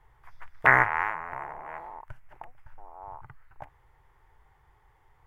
some high quality farting sounds recorded with Tascam DR-07x